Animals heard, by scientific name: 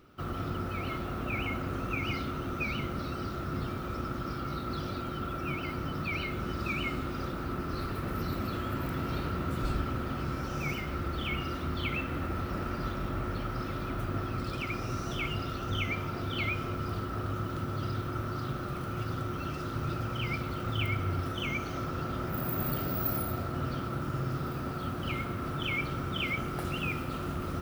Magicicada septendecim